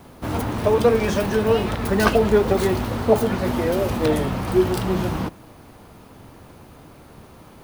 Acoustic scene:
park